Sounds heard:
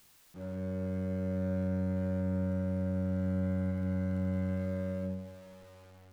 bowed string instrument, musical instrument, music